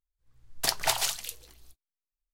objects falling into the water, strong splashes
wet, water, drip, splash